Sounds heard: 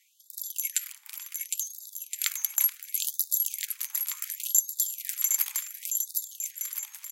keychain